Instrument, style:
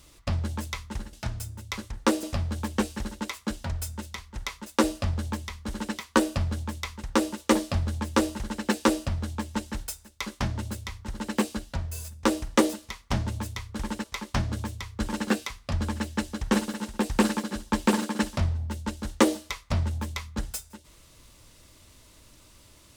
drum kit, latin